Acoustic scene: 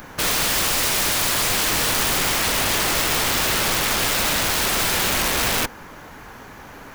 street